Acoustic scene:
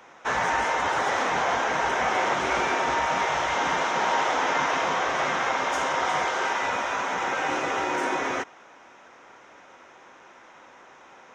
subway station